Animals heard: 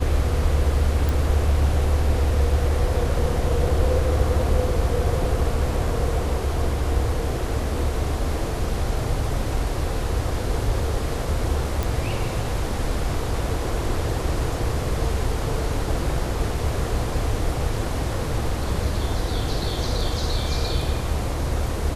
Great Crested Flycatcher, Ovenbird